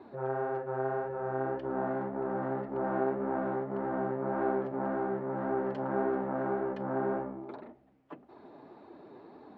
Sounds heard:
organ, keyboard (musical), musical instrument, music